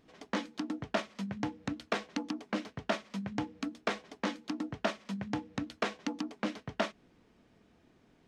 Remix Congas
Cool Conga Fill at 123 BPM
auxillary, beat, drum, india, kit, percussion, snickerdoodle